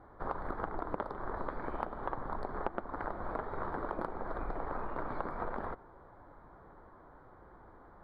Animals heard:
Red-billed Leiothrix